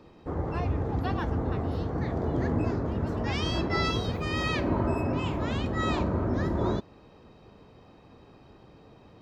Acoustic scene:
residential area